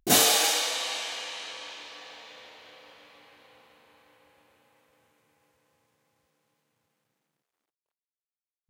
Marching Hand Cymbal Pair Volume 12
This sample is part of a multi-velocity pack recording of a pair of marching hand cymbals clashed together.